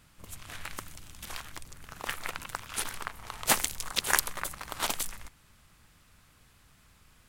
Sandal Gravel Walk
Walking on gravely trail with flip flop thong sandals. Distant waves on the black sand beach. Recorded on Maui (Hawaii).